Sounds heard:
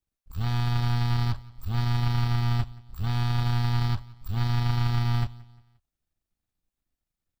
telephone, alarm